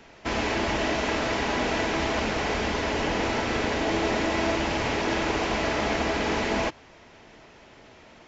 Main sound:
fan